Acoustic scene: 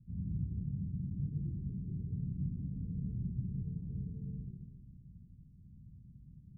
car